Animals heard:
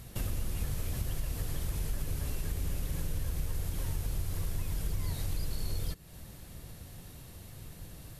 Eurasian Skylark